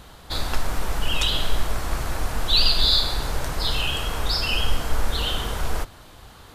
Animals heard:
Eastern Phoebe, Red-eyed Vireo